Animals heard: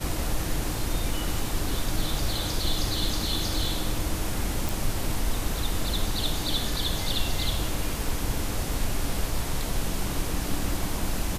Hermit Thrush, Ovenbird